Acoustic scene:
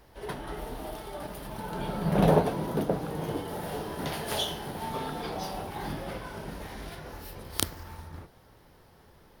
elevator